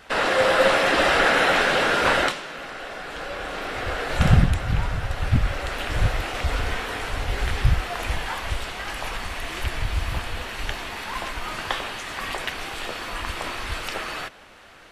13/08/09 Poznan/Poland about noon. I am passing by Zielona street: you can hear people, tramway, light signals.